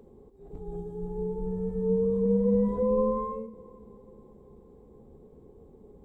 A sci fi spaceship speeding up.
Recording Credit (Last Name): Frontera